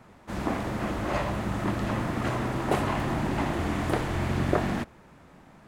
Pikkukaupunki, jalankulkijoita / Small town, Porvoo, 1990s, pedestrians, footsteps, talking, hum of voices, distant traffic
Porvoo, 1990-luku. Kävelykatu, jalankulkijoita, askeleita ja sorinaa. Kauempana paikoin liikennettä.
Paikka/Place: Suomi / Finland / Porvoo
Aika/Date: 04.07.1995
Yleisradio, Footsteps, Town, Soundfx, Suomi, Field-Recording, PIkkukaupunki, People, Yle, Finland, Ihmiset, Small-town, Street, Askeleet, Steps, Tehosteet, Katu, Finnish-Broadcasting-Company, Kaupunki, Sorina, Talk